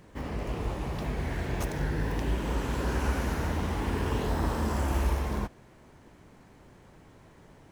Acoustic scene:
street